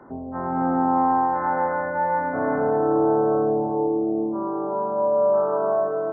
FORF Main Theme Puzon 01
epic, puzon, soundtrack, trailer